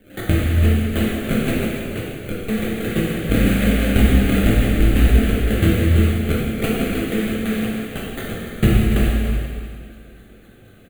Smooth intro
heres a little theme tune i made, it could be like a quick intro for a short web series or anything like that.
theme, music, tune, short